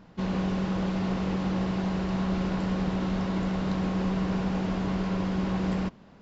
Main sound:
pump